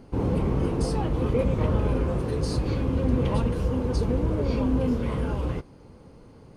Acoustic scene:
subway